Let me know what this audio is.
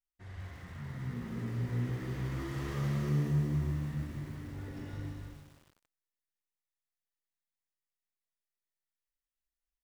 small car driving fast
ambient, driving, field-recording